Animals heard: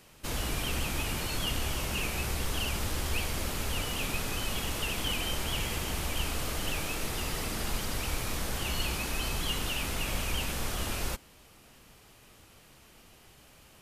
American Robin, Dark-eyed Junco, Townsend's Solitaire